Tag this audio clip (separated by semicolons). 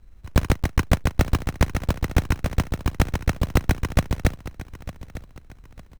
click; clipping; glitch